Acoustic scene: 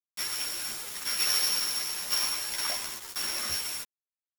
restroom